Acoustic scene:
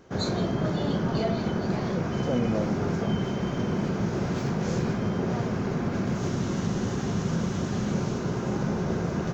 subway